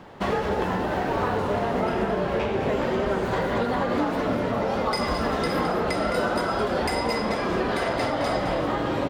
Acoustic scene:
crowded indoor